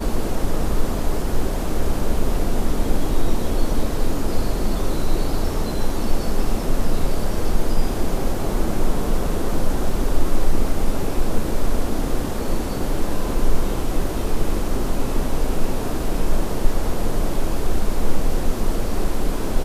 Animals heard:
Black-throated Green Warbler, Winter Wren